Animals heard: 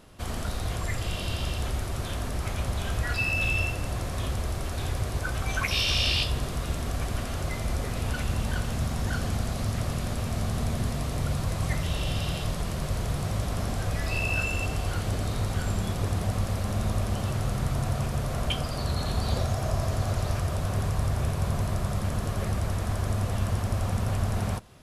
Red-winged Blackbird